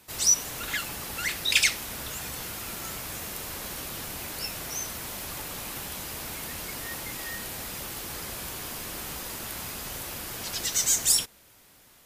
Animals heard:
Sulphur-breasted Bushshrike